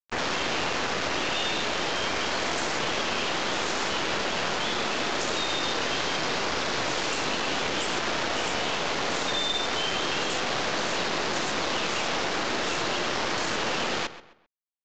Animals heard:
Black-capped Chickadee, Red-eyed Vireo